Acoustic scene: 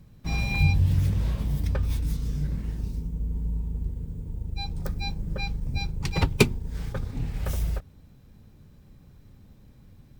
car